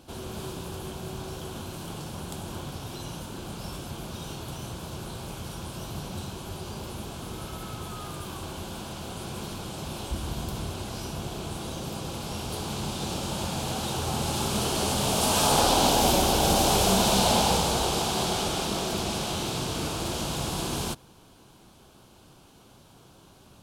cars driving on wet suburban street with ambience.